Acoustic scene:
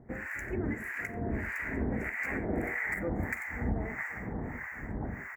street